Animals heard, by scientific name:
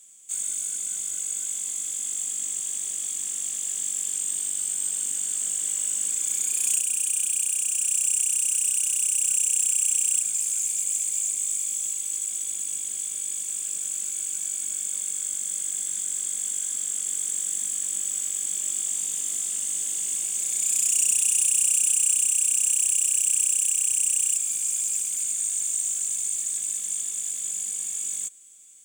Mecopoda elongata